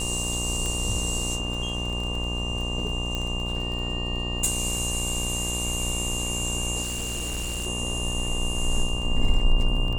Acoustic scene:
bus